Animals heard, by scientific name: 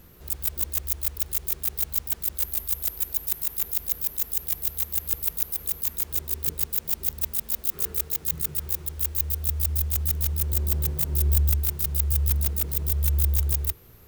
Rhacocleis baccettii